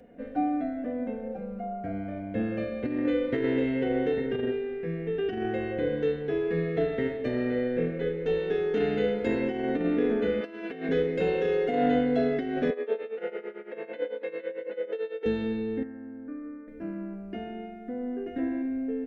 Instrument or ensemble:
solo piano